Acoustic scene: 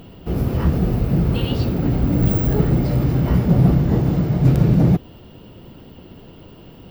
subway